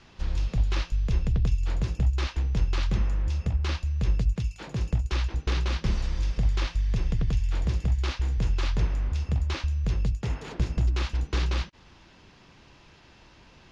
TheLeak Hiphop DrumLoop
4 bars Dirty South/Trap music drum
Bpm 82
dirty, drumbeat, drums, hip, hop, rap